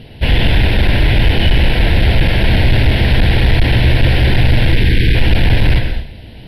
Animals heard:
Red-eyed Vireo